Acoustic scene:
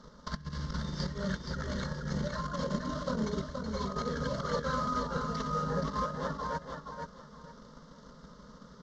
crowded indoor